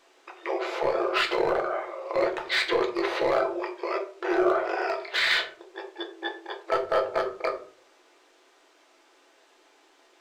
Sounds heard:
laughter, human voice